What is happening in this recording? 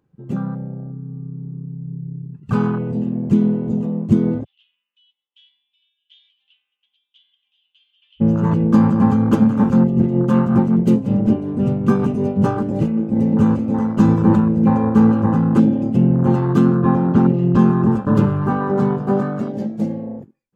Progressive Random
This is a solo classical guitar song. It starts off with slow pitching and then finishes on a fast chord based rhythm.
chord, open-chords, clean, chords, rock, guitar, acoustic, nylon-guitar, progressive